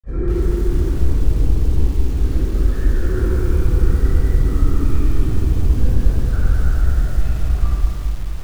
Blackbird singing in the dead of night
It was nearly dark, when I made this recording. A pretty nice tune this blackbird was whistling. iRiver IHP-120 and Panasonic microphoncapsules.
bird, birdsong, field-recording